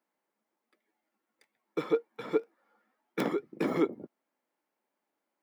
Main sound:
cough